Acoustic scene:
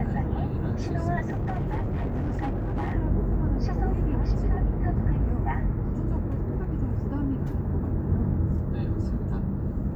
car